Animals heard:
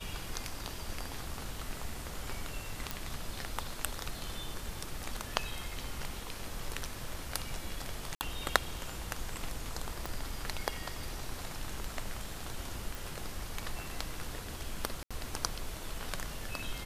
Ovenbird, Wood Thrush, Yellow-rumped Warbler